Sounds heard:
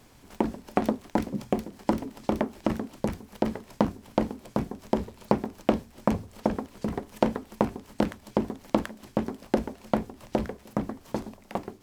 run